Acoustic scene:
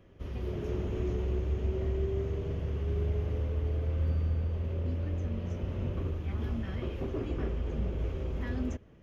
bus